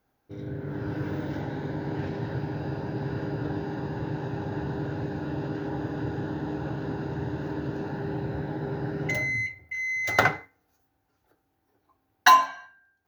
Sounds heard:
cutlery dishes, microwave